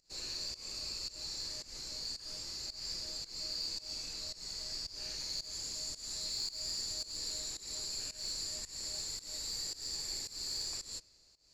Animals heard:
Black-faced Antthrush, Tawny-bellied Screech-Owl